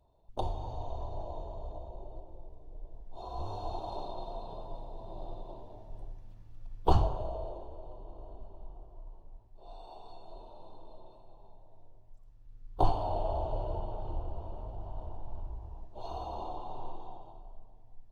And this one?
Darth Vader Breathing
Just did a breathing exercise in the mic :D